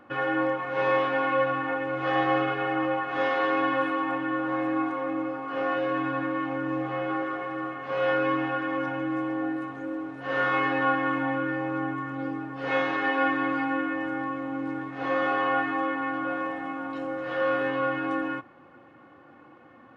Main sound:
bell